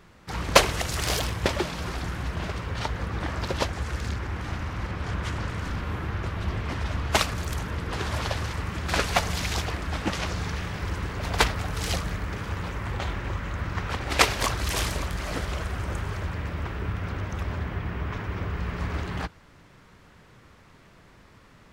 busy canal
Small river waves splashing against wooden sideboards. Recorded with Tascam DA-P1 and Sennheiser MKH-415T. Recorded on the 2nd of August 2005 in Utrecht.
river, water, surf, canal